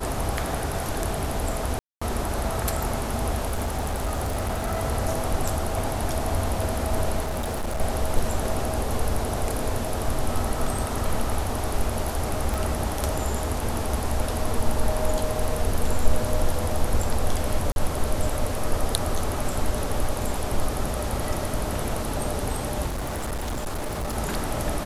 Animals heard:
Canada Goose